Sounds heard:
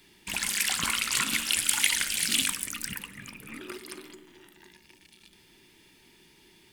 water tap and faucet, domestic sounds and home sounds